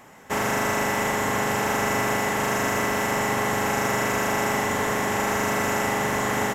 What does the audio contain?
RomaBenzinaioGas viaPomonte
Gas station in via Pomonte, Rome, Italy. Recorded with a Zoom H2 near the pressure machine.